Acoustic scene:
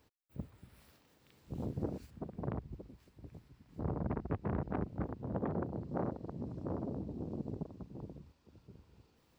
street